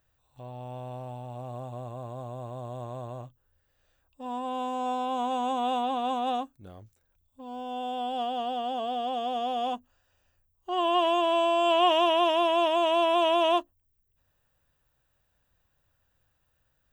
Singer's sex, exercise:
male, long tones